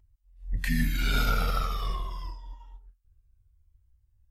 Monster Growl 01
The growl of a monster.
growl, zombie, scary, horror, monster, creepy